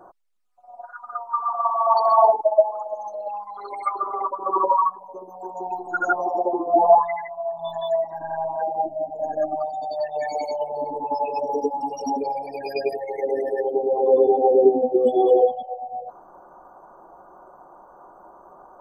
Void Ripples
effect, electric, gliding, guitar, outer, sci-fi, sea, space, special, stretch, under